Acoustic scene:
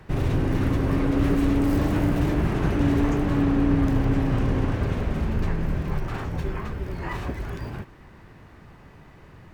bus